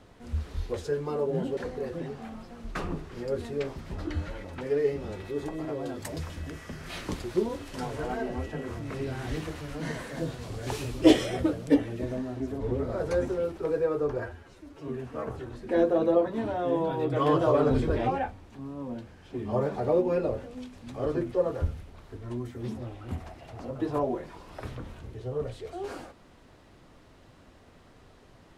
The sound of a cable car journey. This was a cable car in a tourist destination in Tenerife, so there is some background chatter in various languages.
hill, field-recording, background, cable-car